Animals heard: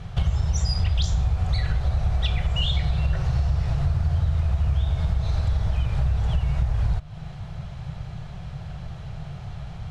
Gray Catbird